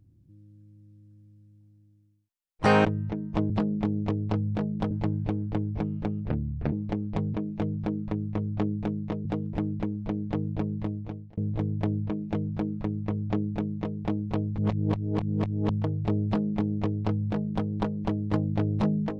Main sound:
guitar